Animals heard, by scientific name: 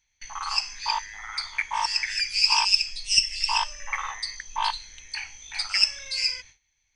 Dendropsophus minutus, Dendropsophus nanus, Phyllomedusa sauvagii, Physalaemus albonotatus, Pithecopus azureus, Scinax fuscovarius